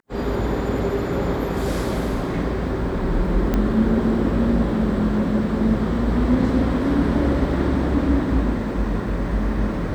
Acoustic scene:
residential area